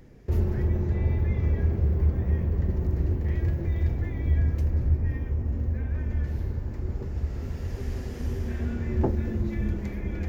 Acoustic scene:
bus